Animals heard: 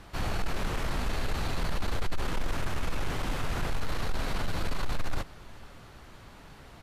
Dark-eyed Junco